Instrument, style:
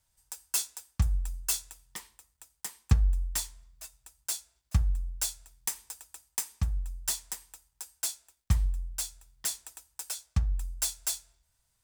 drum kit, reggae